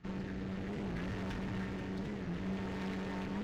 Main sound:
pump